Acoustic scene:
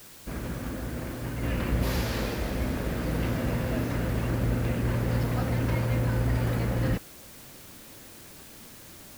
subway station